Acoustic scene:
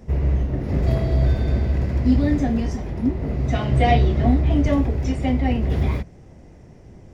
bus